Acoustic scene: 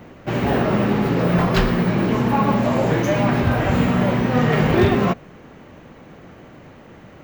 cafe